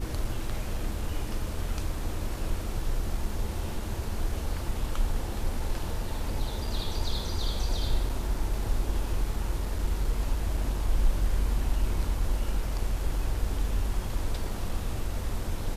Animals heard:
Ovenbird